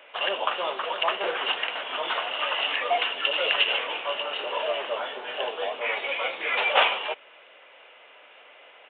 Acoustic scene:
crowded indoor